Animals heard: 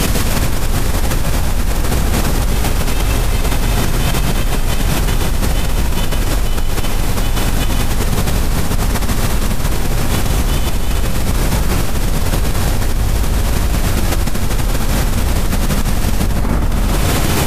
Red-breasted Nuthatch